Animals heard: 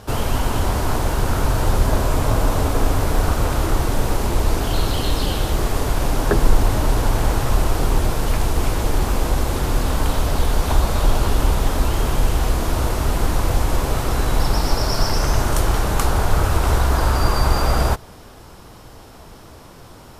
Black-throated Blue Warbler, Broad-winged Hawk, Mourning Warbler